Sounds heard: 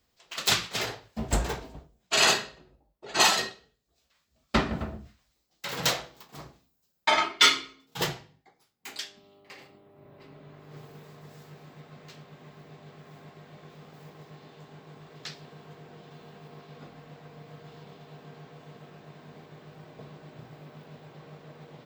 cutlery dishes, microwave, wardrobe drawer open close